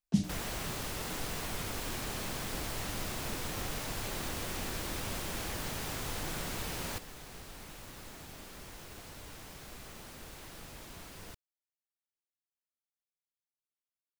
Fat Snare EASY 013
This is The Fat Snare of God expanded, improved, and played with rubber sticks. there are more softer hits, for a better feeling at fills.
realistic, snare, rubber, drum, god, sticks, fat, kit